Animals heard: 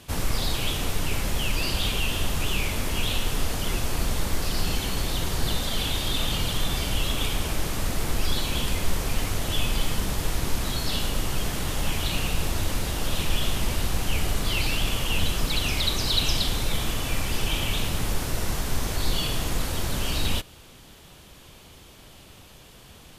Black-throated Green Warbler, Ovenbird, Red-eyed Vireo, Scarlet Tanager, Veery